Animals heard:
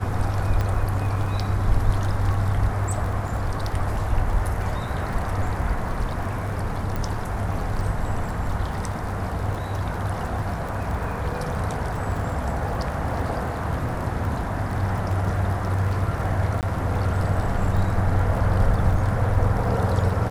Black-capped Chickadee, Tufted Titmouse